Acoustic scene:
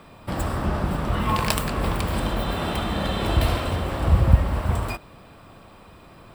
elevator